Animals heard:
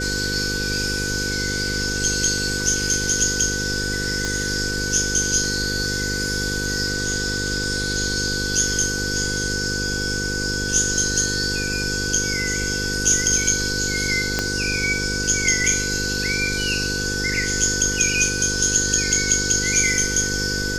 Amazonian Barred-Woodcreeper, Hauxwell's Thrush, Little Tinamou, Long-billed Woodcreeper, unidentified bird